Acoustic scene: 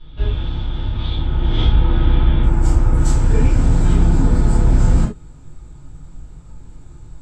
bus